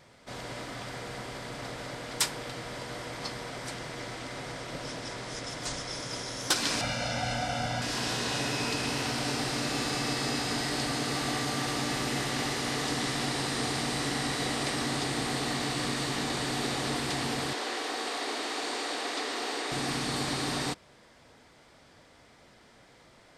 2 of 2 variations of recording a slurpy machine in action with my trusty DS-40 in a convenience store.
field-recording, interior, machine, store